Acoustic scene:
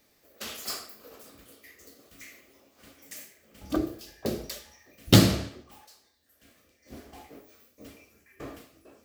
restroom